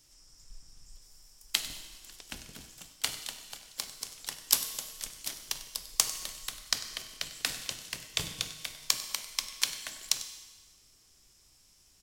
Tree, leaves, shaking, rhythms, hitting, drumming, field, summer day, NOTL, 10
Various sounds from tree branches (2010). Sony M10.
branches, leaves